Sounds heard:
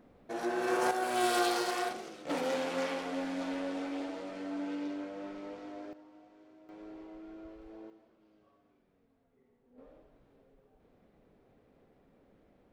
accelerating and revving and vroom, engine